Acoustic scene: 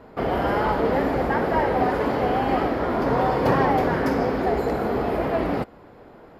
crowded indoor